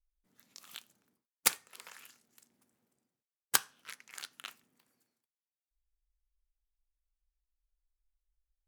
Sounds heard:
splash and splatter, liquid